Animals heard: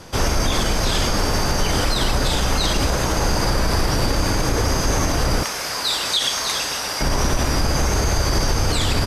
Boat-billed Flycatcher